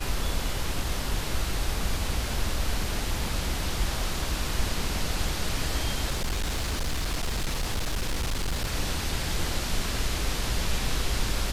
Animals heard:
Hermit Thrush